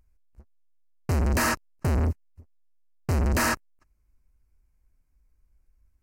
MOV. bet 2 120
computer beat Logic
120-bpm, beat